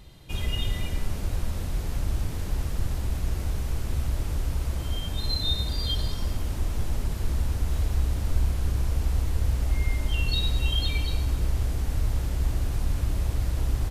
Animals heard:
Hermit Thrush